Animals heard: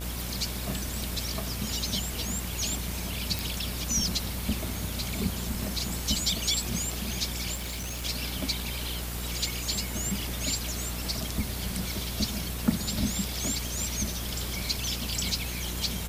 Red-billed Firefinch, Red-cheeked Cordonbleu, Scarlet-chested Sunbird